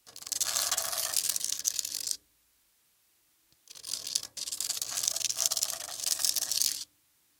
METAL SFX & FOLEY, Long Light Metal scrapes on sand paper
Some metal based sounds that we have recorded in the Digital Mixes studio in North Thailand that we are preparing for our sound database but thought we would share them with everyone. Hope you like them and find them useful.
scrapes, Boyesen, Ed, Sheffield, light, Mixes, paper, Digital, sand, Alex, METAL, long